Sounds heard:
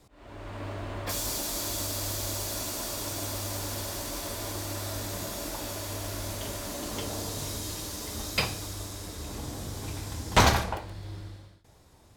sliding door, train, rail transport, vehicle, door, domestic sounds and home sounds